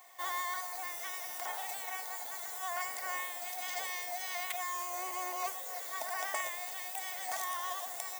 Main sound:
mosquito